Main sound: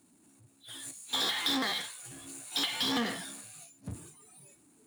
throat clearing